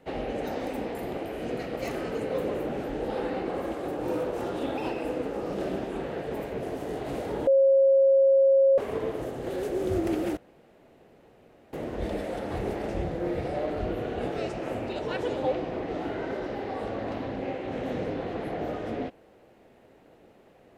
US Shopping mall (Great Lakes Crossing) - internal
The Great Lakes shopping mall main thoroughfare on a Saturday afternoon, passing traffic